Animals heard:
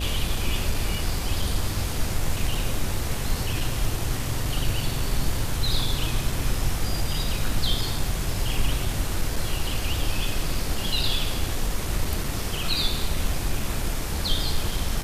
Black-throated Green Warbler, Blue-headed Vireo, Red-breasted Nuthatch, Red-eyed Vireo